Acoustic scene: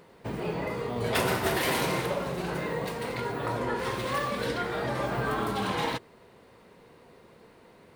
crowded indoor